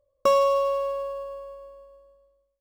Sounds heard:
acoustic guitar, guitar, plucked string instrument, musical instrument, music